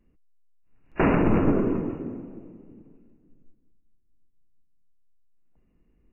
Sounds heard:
boom, explosion